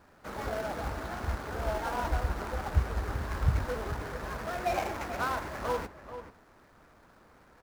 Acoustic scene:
park